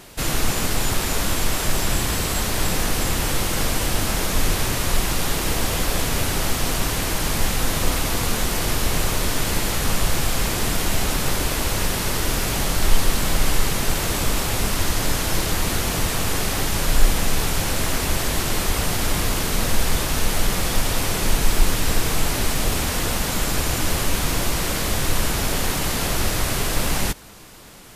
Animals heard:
Golden-crowned Kinglet